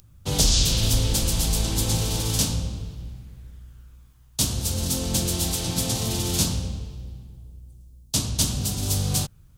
Cinematic Music - Relinquish
A very old cinematic track i made, never got sold and used in a production.
Maybe it will have a purpose on here.
I hope anyone could make use of this sometime.
Enjoy.